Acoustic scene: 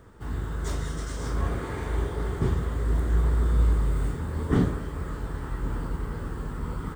residential area